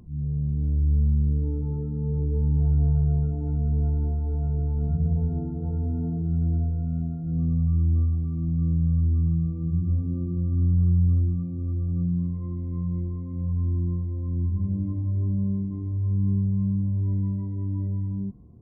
pad loop 0061 100bpm
pad soundscape loop 100bpm
100bpm, loop, pad, soundscape